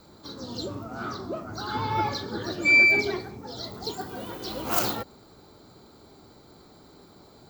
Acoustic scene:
residential area